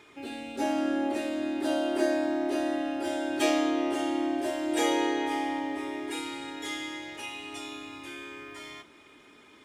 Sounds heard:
harp, musical instrument, music